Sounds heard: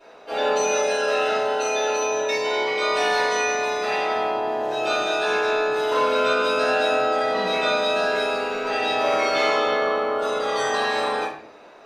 chime, bell